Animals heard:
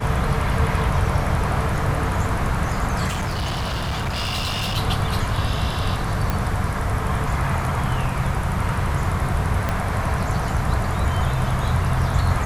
American Goldfinch, Northern Cardinal, Red-winged Blackbird